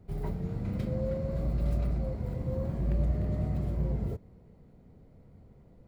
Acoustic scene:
bus